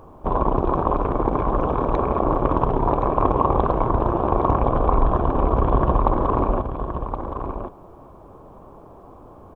Geothermal Hotpot
Hydrophone recording of geothermal “hotpot” (hot spring) along the Laugavegur Trail in the Landmannalaugar region of Iceland. Recorded in July 2014.